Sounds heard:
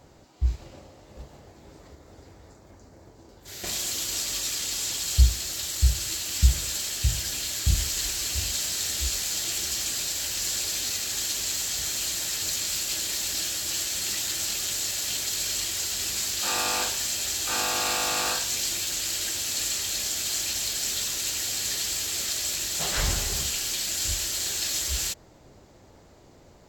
bell ringing, door open close, footsteps, running water